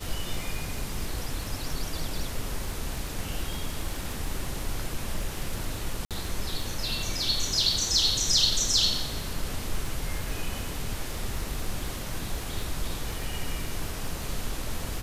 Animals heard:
Chestnut-sided Warbler, Ovenbird, Wood Thrush